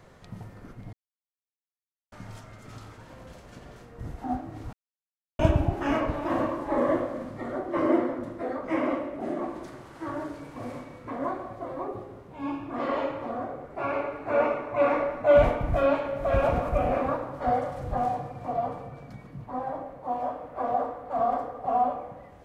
Recorded on the municipal wharf at Santa Cruz, California on 20 Oct 2012 using a Zoom H2. Sea lions calling. These sea lions live at the wharf. In the distance, sounds from the amusement park and from a marching band contest.